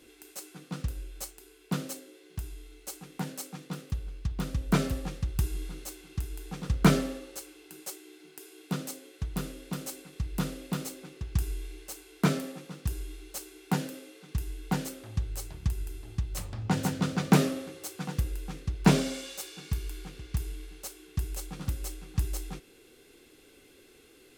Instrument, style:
drum kit, jazz